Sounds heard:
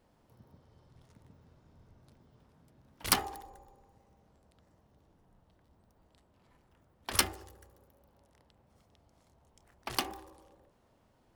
thump and thud, bicycle, vehicle